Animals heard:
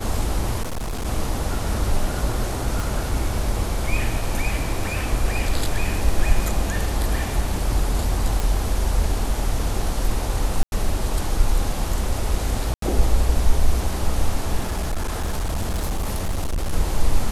Yellow-bellied Sapsucker